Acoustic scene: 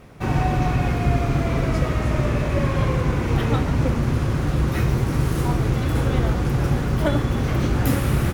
subway